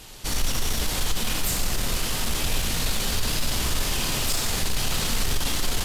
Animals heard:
Eastern Chipmunk, Red-eyed Vireo, Winter Wren